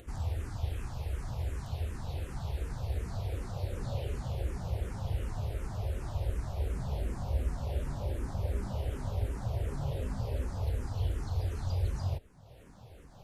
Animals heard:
Ovenbird, Red-eyed Vireo